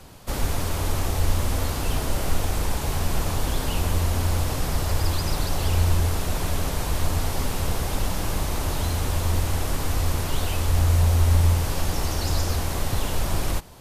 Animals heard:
Chestnut-sided Warbler, Magnolia Warbler, Red-eyed Vireo